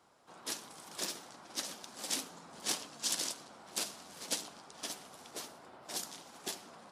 Walking on railroad ballast
Recorded 7-15-2013 at railroad tunnel beneath I-85 in Atlanta, GA, near Armour and Monroe drive.
feet, ballast, walking, railroad